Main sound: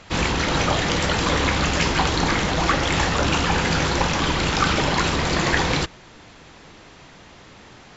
pump